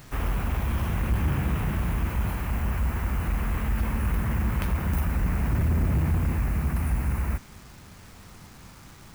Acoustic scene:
residential area